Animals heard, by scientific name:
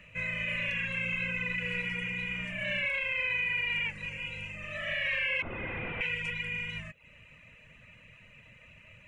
Ameerega picta, Physalaemus albonotatus